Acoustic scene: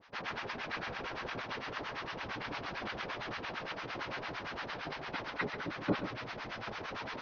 kitchen